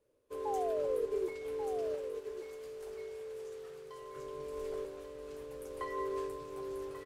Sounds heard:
rain, chime, water, bell